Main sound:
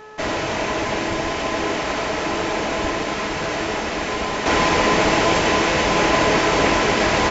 fan